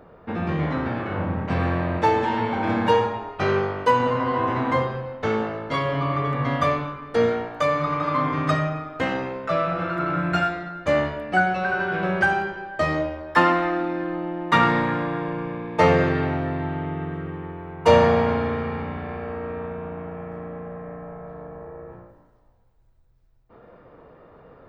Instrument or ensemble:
solo piano